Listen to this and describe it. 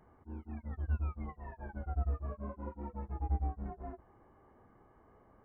Super processed sounds resembling space vehicles.
vehicle, space, podracer, crazy, sci-fi, electronic, machine